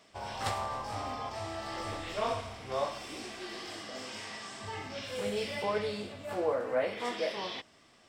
270415 bar in ludwikowice
27.04.2015: about 5 p.m. Bar ambience recorded in a local bar in Ludiwkowice Kłodzkie (Dolny Śląsk in Poland). Sounds od music, slotmachines are audible. Fieldrecording made during a trip with the Canadian filmaker Edie Steiner.